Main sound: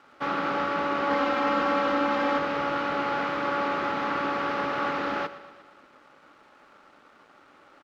fan